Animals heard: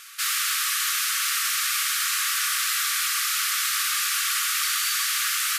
Black-throated Green Warbler